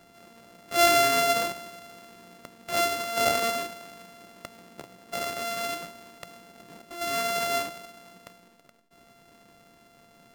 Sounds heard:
cat, domestic animals and pets, animal